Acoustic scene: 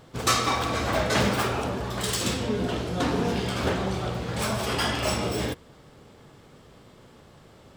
restaurant